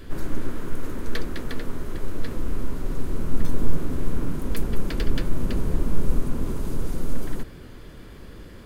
Cold Snowy wind
A cold, snowy wind sound recorded at night with something clacking slightly in the backgorund. Occasional wind gusts hit the microphones, making a nice low frequency sound too.
No processing has been applied other than slight amplification.
remote, winter